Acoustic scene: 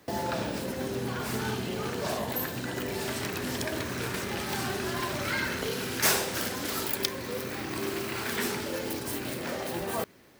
crowded indoor